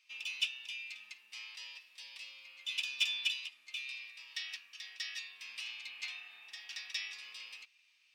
Guitar Strings (1)
acoustics, Guitar, Strings